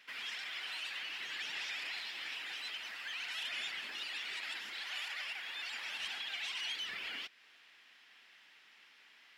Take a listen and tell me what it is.
Massive colony of sea birds recorded on Bush Key in Dry Tortugas National Park. Recorded with Zoom H1, HP filtered in Pro Tools to reduce wind noise.